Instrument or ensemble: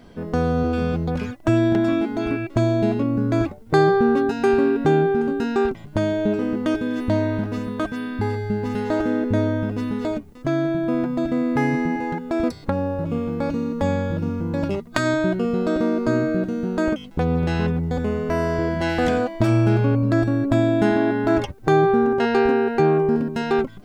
acoustic guitar